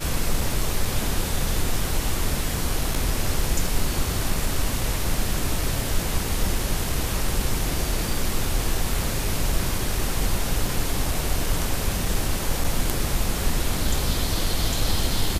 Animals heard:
Black-throated Green Warbler, Ovenbird